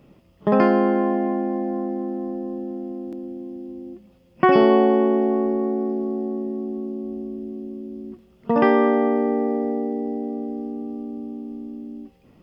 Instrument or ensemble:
electric guitar